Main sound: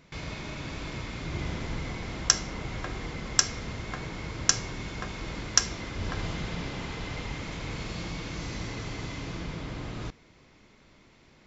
valve